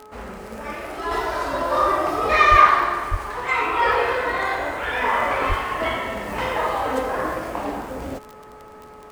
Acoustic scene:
crowded indoor